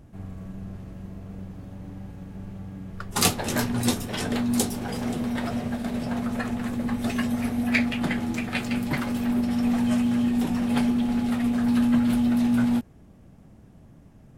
velociraptor tongue flicker